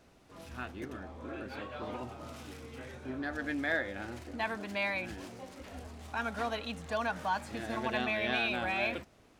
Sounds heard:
conversation, speech, human voice